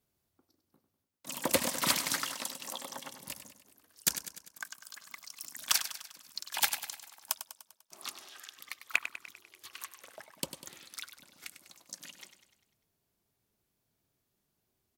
dripping splish splash blood smash flesh murder bone break
blood, dripping, flesh, smash, splash, splish, watery